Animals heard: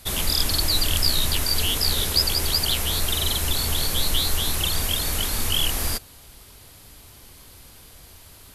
Eurasian Skylark